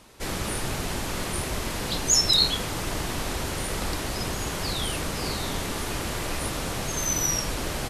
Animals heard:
Orange-billed Nightingale-Thrush, Rufous-collared Sparrow